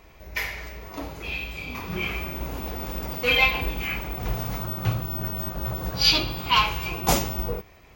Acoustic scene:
elevator